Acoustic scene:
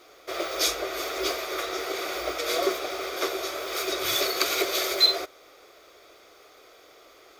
bus